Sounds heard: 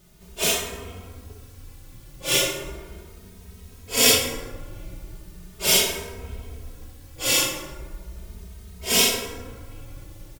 respiratory sounds